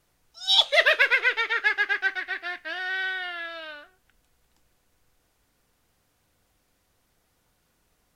After making that mash up with analogchills scream i got bored and well decided to make a evil laughs pack. Seeing as the evil laughs department here is a touch to small.